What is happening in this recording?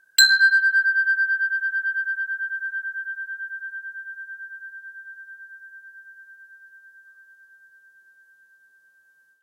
Single chime strike from metal garden chimes.
Low cut and X Noise already done 4 ya.
Rode NTK mic. Hard mallet.